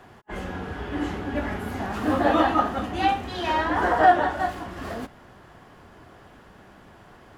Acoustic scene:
restaurant